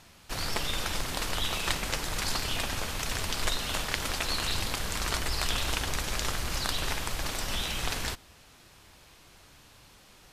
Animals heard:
Red-eyed Vireo